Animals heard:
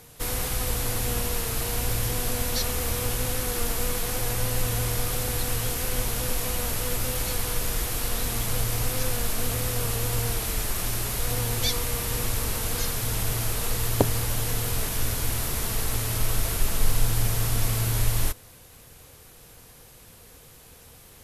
Hawaii Amakihi